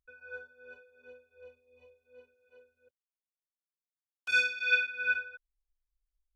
W.o.C. BELL SYNTH D 175
bell lead synth Rich and beautiful
Bell, Drum-and-bass, synth